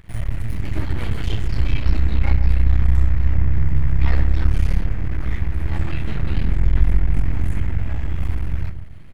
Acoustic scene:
bus